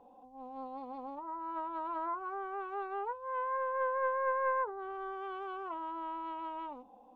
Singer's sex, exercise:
male, arpeggios